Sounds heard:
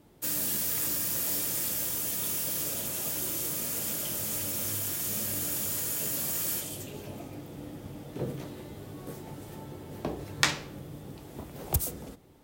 footsteps, running water